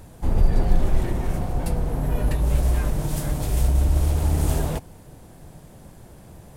Bus inside sm
Recorded on Public Transit in downtown Vancouver on a Zoom H5.
There is some variation in levels as I was riding the levels while
recording.
bus, field-recording, public